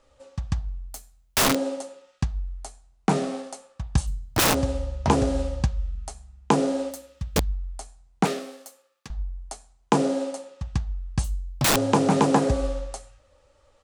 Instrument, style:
drum kit, hiphop